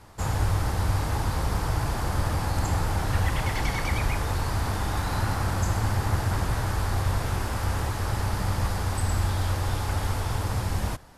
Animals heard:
American Robin